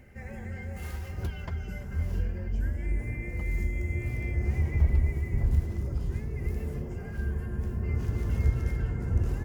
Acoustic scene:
car